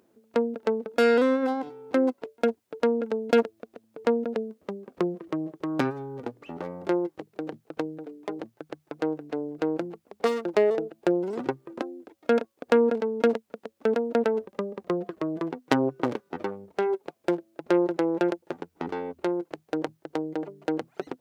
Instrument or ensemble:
acoustic guitar